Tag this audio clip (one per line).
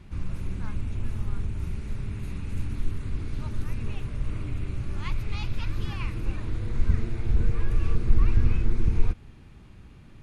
ambiance
ambience
atmosphere
beach
binaural
jet-ski
jetski
quite
stereo